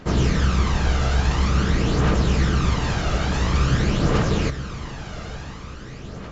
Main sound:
fan